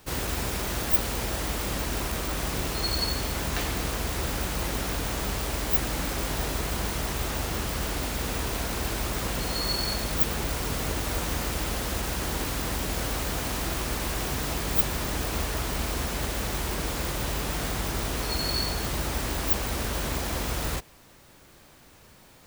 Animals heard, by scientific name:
Phaneroptera falcata